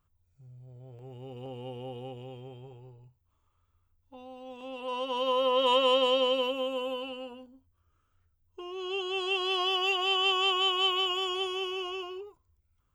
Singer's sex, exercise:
male, long tones